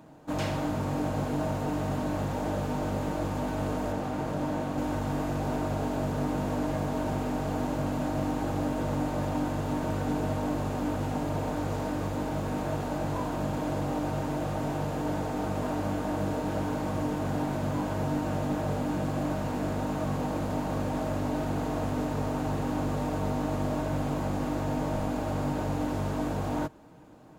Thailand room tone large bathroom or morgue very live with low pusling freezer compressor hum through wall
Thailand room tone small live room with resonant throaty bassy traffic passing by through open windows
live, field-recording, Thailand, morgue, large, hum, bathroom, roomtone